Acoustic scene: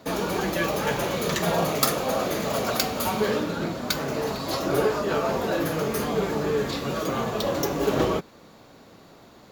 cafe